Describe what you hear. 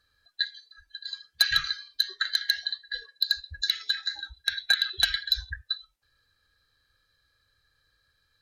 for the second sound I shake ice cubes in a glass, I amplify the sound and reduce the height.